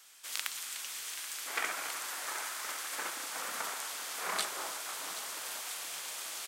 large-storm-merged
This clip was made because I was looking for a strong thunderstorm sound effect for a school play.
(I could be wrong of course!)
Hope this helps someone looking for a long, strong storm with high winds, loud rain, and many thunderbolts! (the thunderbolts are duplicated throughout the file; the original file contained a much more natural and less angry storm)
compilation, hurricane, loud, mix, rain, roaring, storm, thunder, wind